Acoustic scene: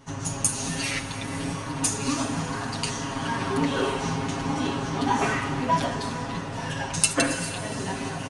restaurant